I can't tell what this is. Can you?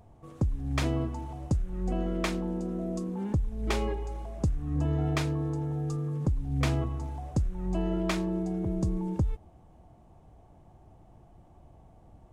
Track: 51
Genre: Lo-Fi
If you want to support me it would be a big thanks.
Thanks to: chgrasse
Lol the pluck soo thin.